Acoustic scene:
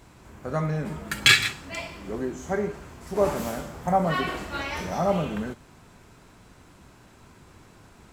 restaurant